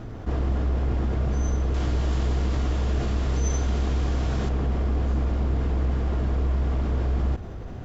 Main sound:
fan